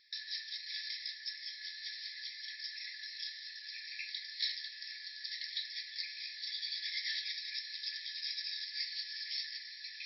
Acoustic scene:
restroom